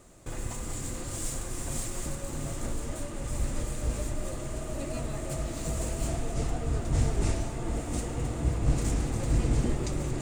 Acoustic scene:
subway